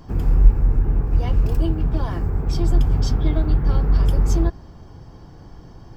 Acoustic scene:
car